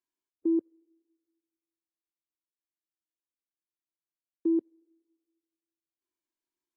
Dopey Beeps
Dull computer beeps. Recorded and edited with logic synth plug ins.
beeps, computer, Dull